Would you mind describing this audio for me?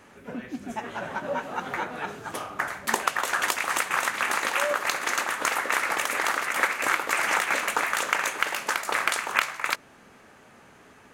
clapping and laughter
Small laughter and clapping recorded at an author event in portland OR. Recorded on Tascam DR07
laughter, people, clapping, public, crowd